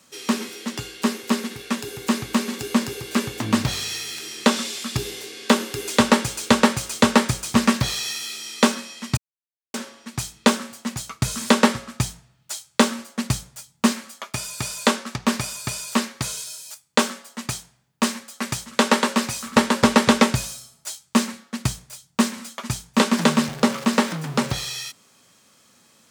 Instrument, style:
drum kit, funk